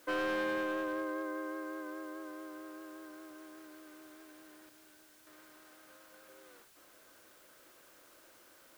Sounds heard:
guitar, plucked string instrument, musical instrument, music